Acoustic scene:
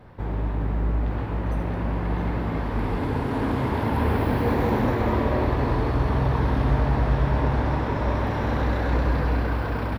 street